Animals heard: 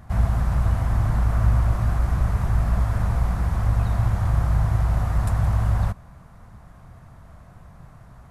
American Goldfinch